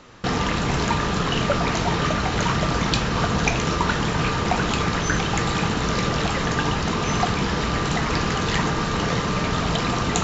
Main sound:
pump